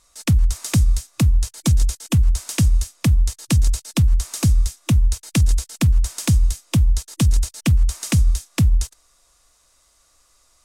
Troy's Hard Trance kick and hi hat
Hard Trance kick and hi hat beat i made. a hard kick and electric sounding hi hat. good for House, Techno, Trance.